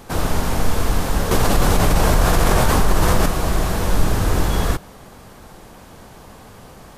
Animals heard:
Hermit Thrush